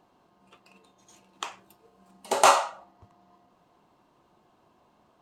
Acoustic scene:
restroom